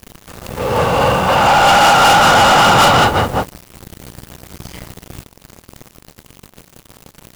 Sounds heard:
breathing, respiratory sounds